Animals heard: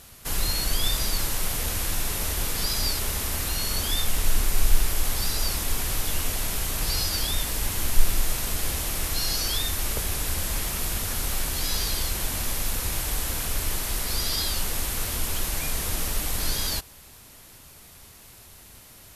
Hawaii Amakihi